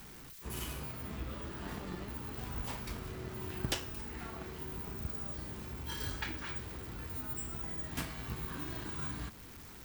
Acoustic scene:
cafe